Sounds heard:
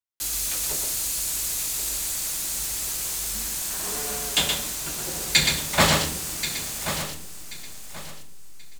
train, rail transport, vehicle